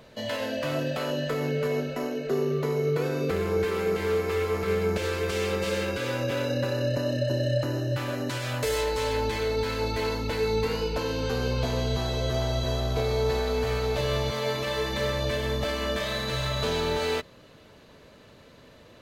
Drum and Bass Music
Short drum and bass track
synth, bass, drums, paced, fast, music, reverb, dnb